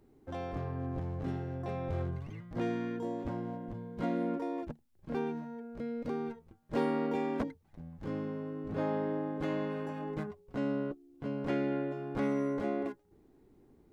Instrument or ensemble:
acoustic guitar